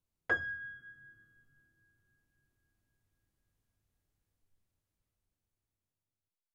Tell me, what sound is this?
upright choiseul piano multisample recorded using zoom H4n
multisample, piano, choiseul, upright